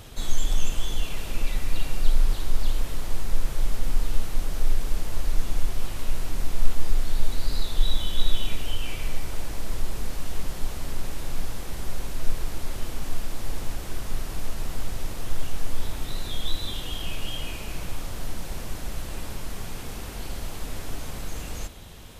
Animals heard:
Black-and-white Warbler, Ovenbird, Red-eyed Vireo, Veery